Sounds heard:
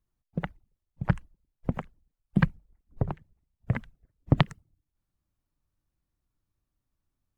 walk and footsteps